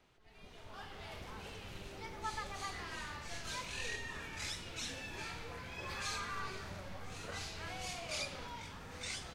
Cotorras, pavo, human voices
Call of Peafowl (Pavo real, scientific name: Pavo cristatus), Monk Parakeet (Cotorra, Myiopsitta monachus), human voices and ambient sounds of the zoo.
ZooSonor, animals, Barcelona, voice, Birds, zoo, field-recording, Spain